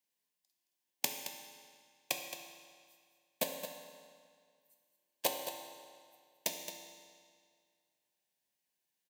Alarm clock, hit snooze button
Hitting the snooze button on a plastic digital alarm clock
radio, snooze